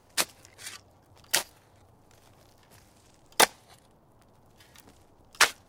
Digging with a shovel in dirt. Heavy breathing. Sennheiser MKH-416 microphone in Rycote zeppelin, Sound Devices 442 mixer, Edirol R4-Pro recorder.